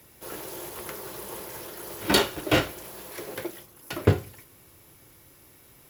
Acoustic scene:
kitchen